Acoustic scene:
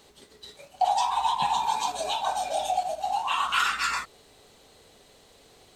restroom